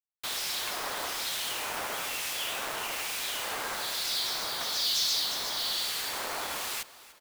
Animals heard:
Ovenbird, Scarlet Tanager